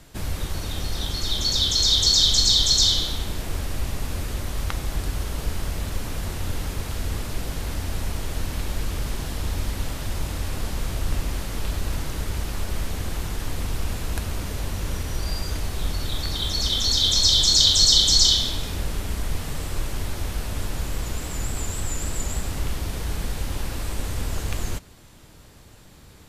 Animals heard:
Black-and-white Warbler, Black-throated Green Warbler, Ovenbird